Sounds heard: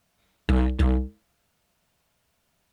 musical instrument, music